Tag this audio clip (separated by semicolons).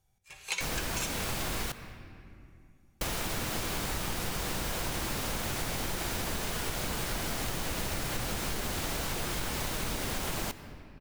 glass; noisy; plate; scrape